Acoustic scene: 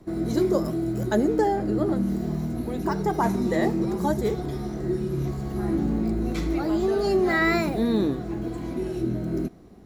restaurant